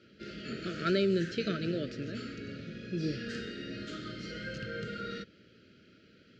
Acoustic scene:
cafe